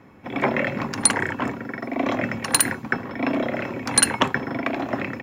Grinding gears and steady clinking of an antique, hand-cranked drill press.